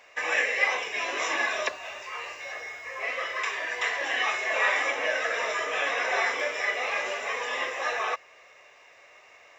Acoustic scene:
crowded indoor